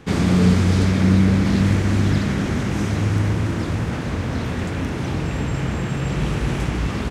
traffic heavy dense boulevard Dakar, Senegal, Africa